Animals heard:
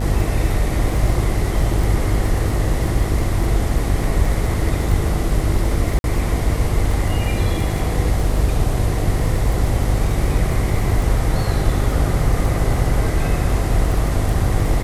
Wood Thrush